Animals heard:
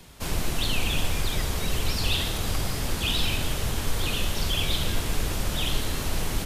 Blue-headed Vireo, Red-eyed Vireo